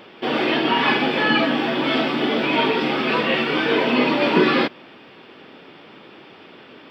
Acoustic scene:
park